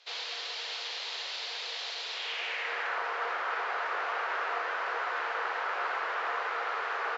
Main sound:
fan